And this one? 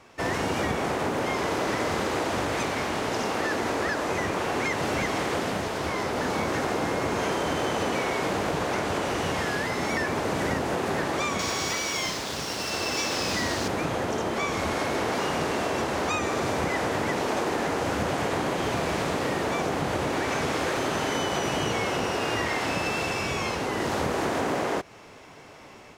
Atmosphere - Shore (Loop)
I´ve made this atmo with padshop pro. This is no field recording ;) If you wanna use it for your work just notice me in the credits.
Check out my other stuff, maybe you find something you like.
For individual sounddesign or foley for movies or games just hit me up.